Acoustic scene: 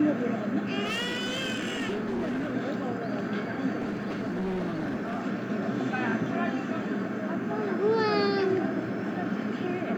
residential area